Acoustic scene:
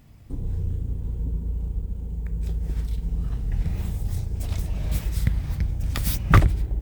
car